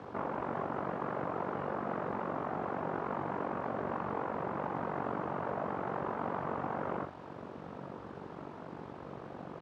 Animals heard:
Golden-crowned Kinglet, Red-breasted Nuthatch